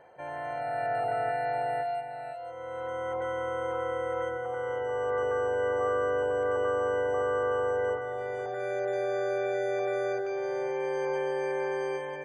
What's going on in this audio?
A gentle pad sound. A few seconds of recording this pad. It's a gentle pad that is suitable for a wide variety of uses.
calm, gentle-pad, pad